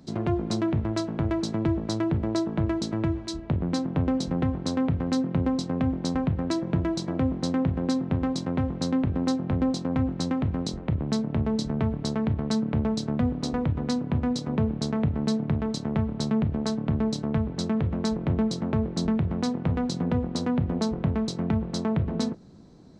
Synts Ableton Live, Sylenth1 , Kontakt.